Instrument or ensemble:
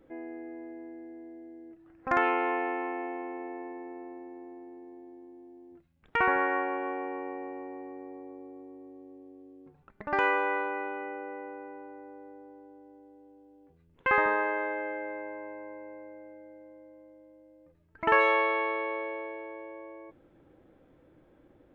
electric guitar